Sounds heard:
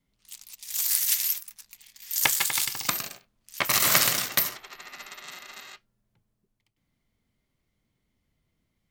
coin (dropping), domestic sounds and home sounds